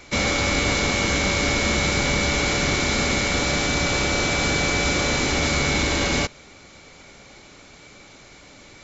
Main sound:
pump